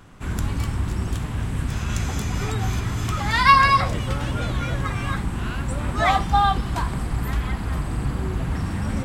Ambience of a playground in the park
Recorded using Zoom H6 XY configured microphones with 120-degree wideness on both mics with a camera stand holding it.
It was on Monday evening, less wind and not too many people in the park. The park is near to a road, and the languages that you can hear are of Malay, English, and Chinese. This recording aims to record the ambient sound mainly at the playground area, and natural interaction of parents with their children.
kids, field-recording, traffic, playground, parents, playing, youth, outdoor, children, evening, ambient, play, brunei, park